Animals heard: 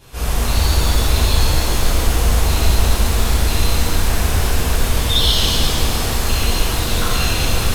American Robin, Blue-headed Vireo, Eastern Wood pewee